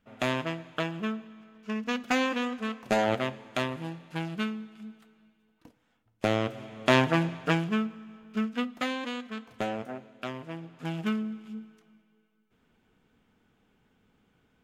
DM 144 AMin SAX LINE
DuB HiM Jungle onedrop rasta Rasta reggae Reggae roots Roots
rasta, onedrop, HiM, DuB, reggae, roots, Jungle